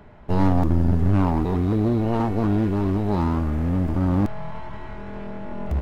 Interplanatary telephone call.You hear wife on Moon base, operator on Space Station, wife's husbond on Mars,very low voice, then back to wife.
Moon, telephone, Mars